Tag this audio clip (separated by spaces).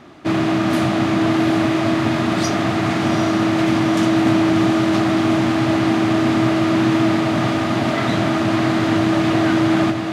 general-noise soundscape atmosphere background-sound field recording ambient